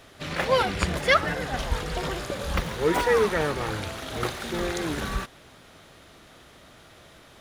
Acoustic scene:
park